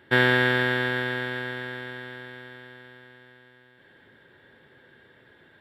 fdbck50xf49delay8ms
An 8 ms delay effect with strong feedback and applied to the sound of snapping ones fingers once.
Beware that the compressed preview sound renders a slight gargle which is not present in the original samples, that are clean.